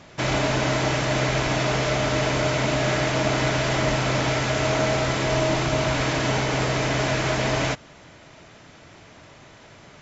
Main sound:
fan